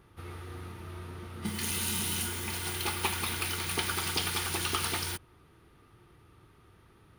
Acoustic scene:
restroom